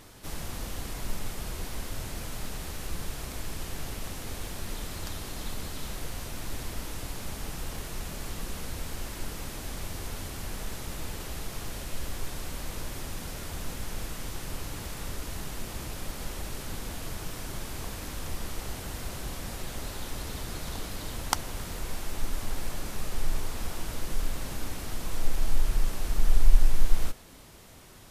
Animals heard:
Ovenbird